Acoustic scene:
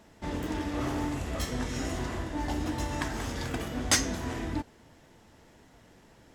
restaurant